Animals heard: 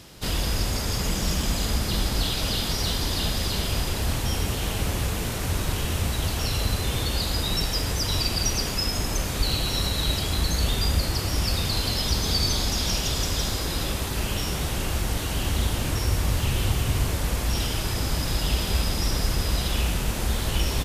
Blackburnian Warbler, Dark-eyed Junco, Ovenbird, Red-eyed Vireo, Winter Wren